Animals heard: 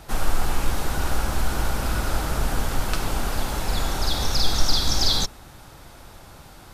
American Crow, Ovenbird